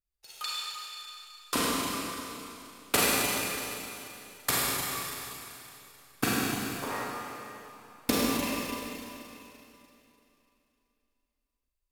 Foley Impact Smash Tiles Stereo
Impact/Smash of Tiles (x6).
Gears: Tascam DR05
smash, destroy, ceramic, ground, tiles, crush, impact, dropping, shatter, destruction, drop, tile, breaking, break, crash